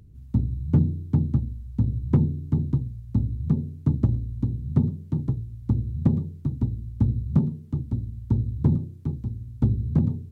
short rhytm and drum bits. Good to have in your toolbox.
bits, fragments, lumps, music, toolbox